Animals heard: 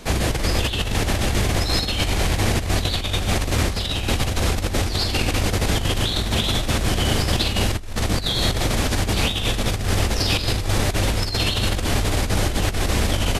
Red-eyed Vireo, Scarlet Tanager